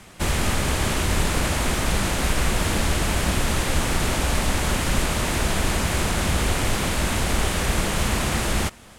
Robert Burns: The Birks of Aberfeldy.
Chorus.-Bonie lassie, will ye go,
Will ye go, will ye go,
Bonie lassie, will ye go
To the birks of Aberfeldy!
Now Simmer blinks on flowery braes,
And o'er the crystal streamlets plays;
Come let us spend the lightsome days,
In the birks of Aberfeldy.
Bonie lassie, &c.
While o'er their heads the hazels hing,
The little birdies blythely sing,
Or lightly flit on wanton wing,
In the birks of Aberfeldy.
Bonie lassie, &c.
The braes ascend like lofty wa's,
The foaming stream deep-roaring fa's,
O'erhung wi' fragrant spreading shaws-
The birks of Aberfeldy.
Bonie lassie, &c.
The hoary cliffs are crown'd wi' flowers,
White o'er the linns the burnie pours,
And rising, weets wi' misty showers
The birks of Aberfeldy.
Bonie lassie, &c.
Let Fortune's gifts at randoe flee,
They ne'er shall draw a wish frae me;
Supremely blest wi' love and thee,
In the birks of Aberfeldy.
Bonie lassie, &c.
birks-of-aberfeldy, field-recording, waterfall, scotland